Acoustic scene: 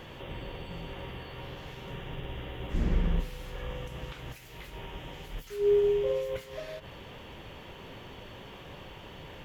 elevator